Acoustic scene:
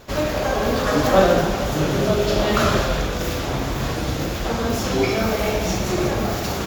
crowded indoor